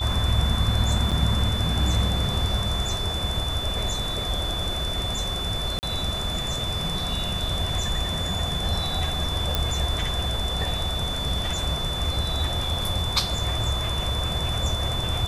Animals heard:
Black-capped Chickadee, Red-winged Blackbird, unidentified bird